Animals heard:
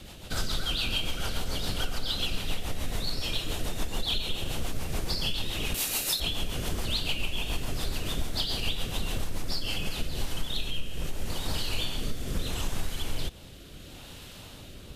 American Crow, Ovenbird, Red-eyed Vireo